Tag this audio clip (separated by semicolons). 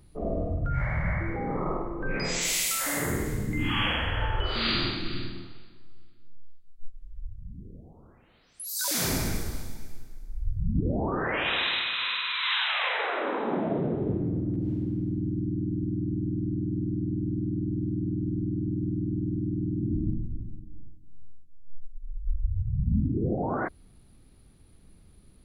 sci; alien